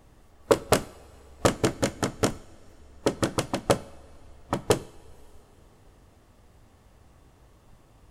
Various speeds of knocking on wood.
crash, Knocking, smack, wood